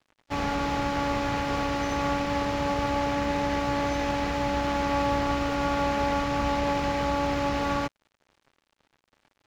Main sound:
fan